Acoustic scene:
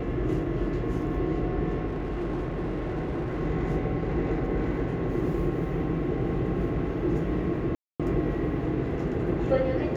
subway